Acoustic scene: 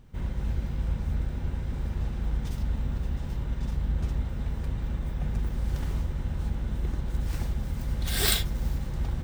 car